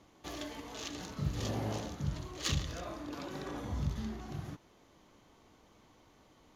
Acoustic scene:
cafe